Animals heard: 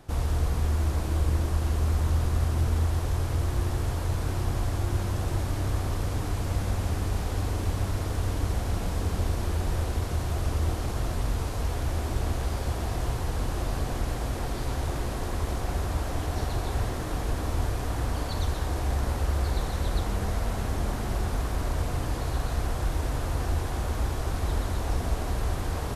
American Goldfinch